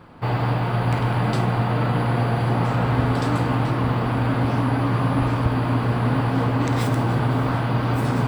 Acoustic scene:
elevator